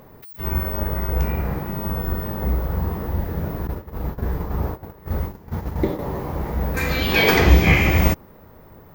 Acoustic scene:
elevator